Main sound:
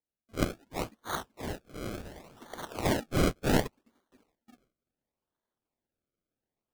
sniff